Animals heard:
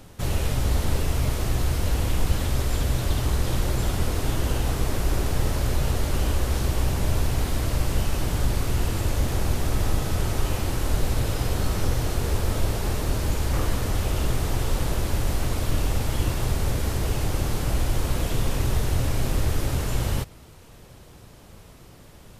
Black-throated Green Warbler, Ovenbird